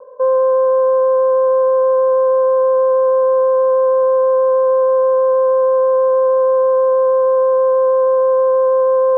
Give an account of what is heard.
Transistor Organ Violin - C5
Sample of an old combo organ set to its "Violin" setting.
Recorded with a DI-Box and a RME Babyface using Cubase.
Have fun!